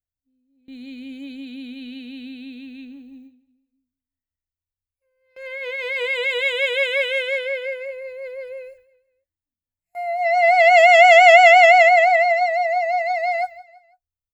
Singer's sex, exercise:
female, long tones